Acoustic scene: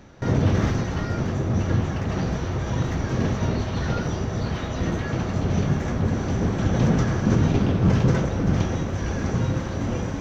bus